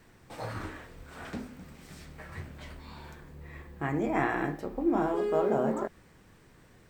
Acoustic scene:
elevator